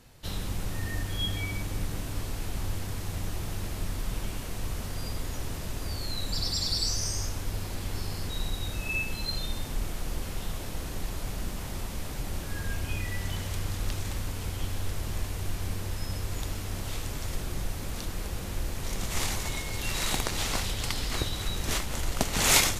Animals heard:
Black-throated Blue Warbler, Black-throated Green Warbler, Blackburnian Warbler, Hermit Thrush